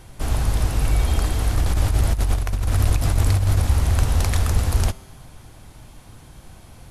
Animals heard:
Wood Thrush